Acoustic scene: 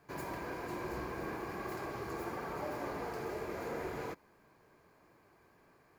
subway station